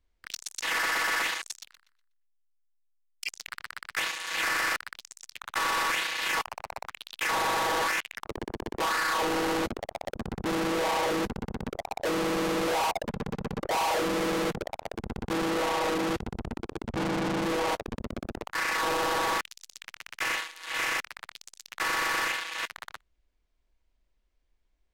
A truly horrible collection of spitting growling electronic noises. Part of my Electronica pack.
120bpm, drum, electro, electronic, electronica, music, noise, percussion, processed, rhythmic, synth